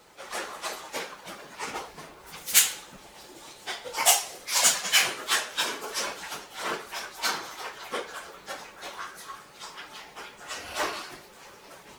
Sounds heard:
dog, domestic animals and pets, animal